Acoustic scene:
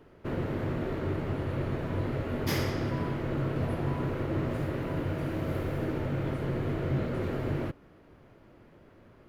elevator